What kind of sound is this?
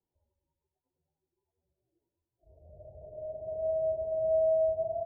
Spooky Wind
Made for one of my videos. Thought I'd share. A great whistling wind sound.